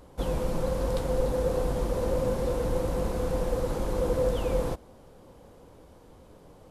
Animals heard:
Northern Cardinal